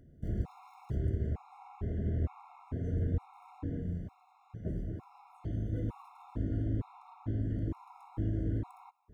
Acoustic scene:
bus